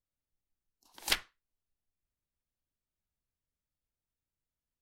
Turning a page of a book